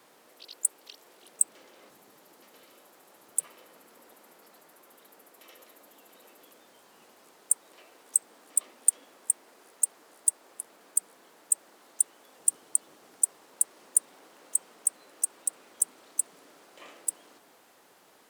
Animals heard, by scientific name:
Decticus albifrons